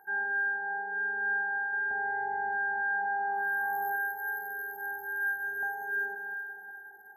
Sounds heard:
organ, keyboard (musical), musical instrument, music